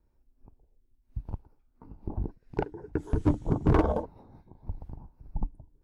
just shifting the mic around
object, shift